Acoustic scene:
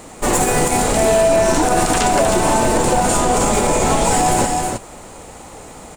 crowded indoor